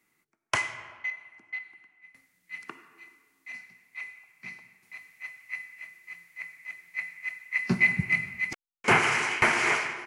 Ticking Time bomb
A sound that is a BIT like a bomb. made with an alarm clock and lego
army, field-recording, robotic